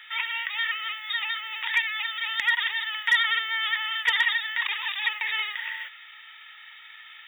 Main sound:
mosquito